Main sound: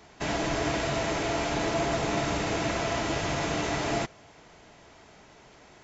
fan